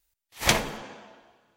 I hope this sound is realistic enough for your projects. Maybe i will add some spotlights in the future